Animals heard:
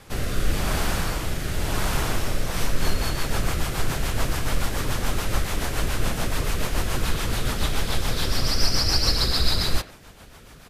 Black-throated Green Warbler, Dark-eyed Junco, Ovenbird, Pine Warbler